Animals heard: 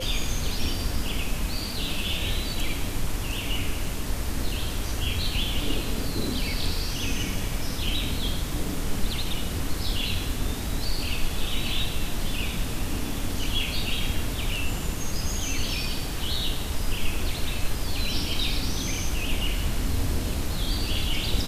Black-throated Blue Warbler, Brown Creeper, Eastern Wood pewee, Ovenbird, Red-eyed Vireo, Wood Thrush